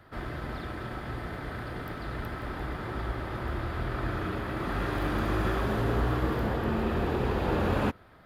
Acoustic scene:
street